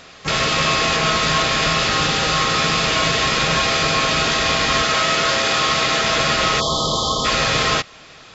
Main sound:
pump